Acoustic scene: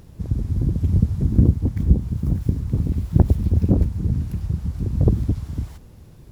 residential area